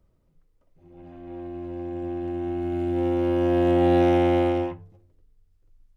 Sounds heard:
bowed string instrument, musical instrument, music